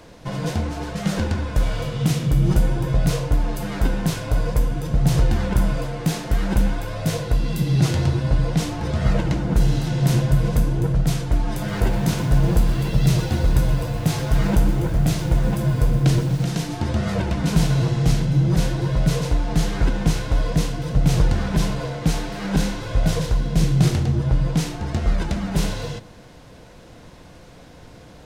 Riding on the highway around the city.
Made with Vogue MK2 synth and Garageband.